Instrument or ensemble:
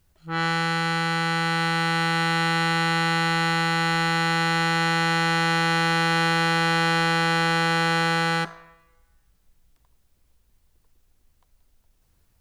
accordion